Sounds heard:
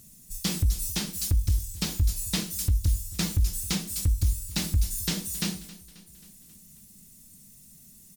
drum, drum kit, percussion, musical instrument, music